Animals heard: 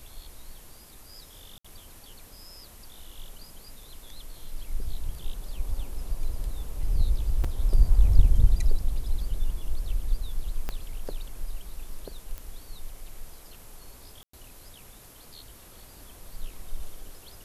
Eurasian Skylark